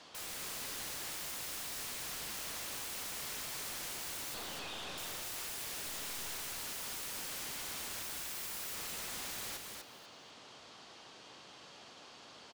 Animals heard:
Black-throated Green Warbler, Red-eyed Vireo